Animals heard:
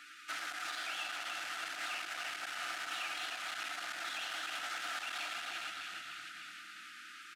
Red-eyed Vireo